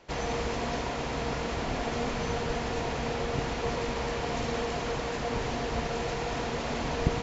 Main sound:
fan